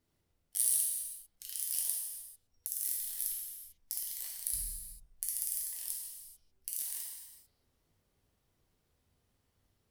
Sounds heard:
ratchet and pawl, mechanisms